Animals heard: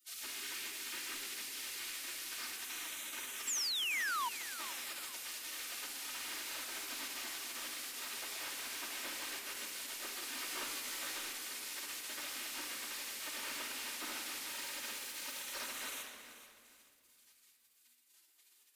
Black-throated Green Warbler, Pine Warbler